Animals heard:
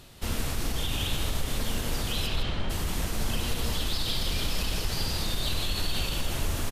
Eastern Wood pewee, Ovenbird, Red-eyed Vireo